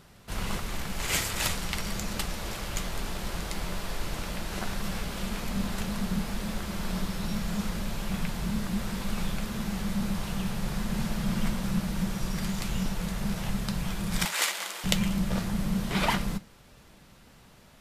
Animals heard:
American Redstart